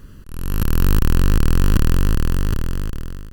8-bit car revs. Applied an LFO to a square wave I believe.I Made it with a web based soft synth called "as3sfxr".